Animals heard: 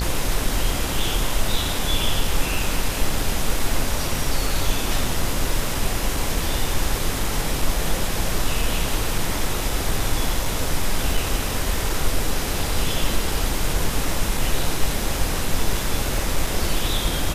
Black-throated Green Warbler, Red-eyed Vireo, Scarlet Tanager